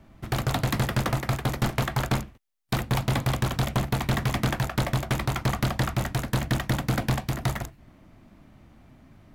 SR PELO RUNNING SOUND 2
I've created this funny sr pelo running sound. it's easy to create all you have to do is just slam your hands so many times as fast as you can to make it sound accurate.